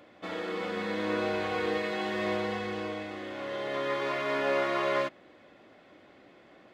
made with vst instruments